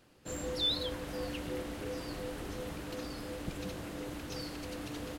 Aluminium pole 1
A recording I made hitting a large metal pole I found in Kielder Forest, Northumberland UK.
Recorded on a Zoom H2N, normalised to -6dBFS with a fade out.
ambient, bird, birds, birds-in-the-background, clang, field-recording, kielder, metal, metallic, nature, pole, sonorous, water